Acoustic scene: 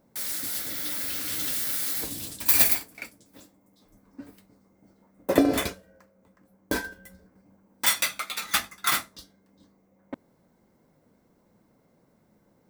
kitchen